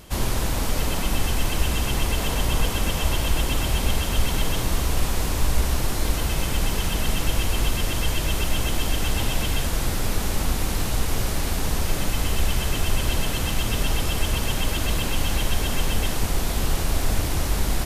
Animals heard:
Red-breasted Nuthatch